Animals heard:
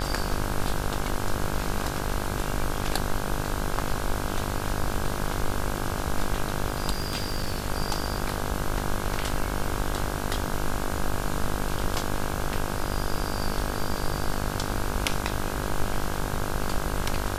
Dark-eyed Junco, Swainson's Thrush